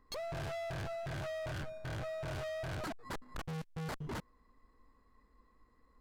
Hold the siren, Its a glitch!
bending, circuit-bent, coleco, core, experimental, glitch, just-plain-mental, murderbreak, rythmic-distortion